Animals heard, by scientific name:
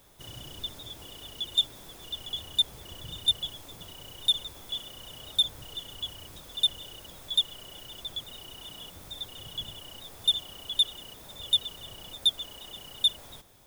Eugryllodes pipiens